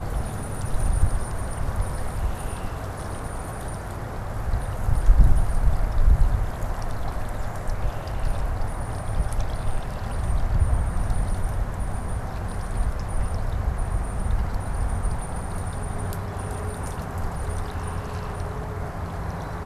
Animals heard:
Tufted Titmouse